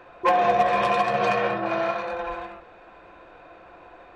Heavy wrought-iron cemetery gate opening. Short sample of the shivery groaning sound of the hinges as the gate is moved. Field recording which has been processed (trimmed and normalized).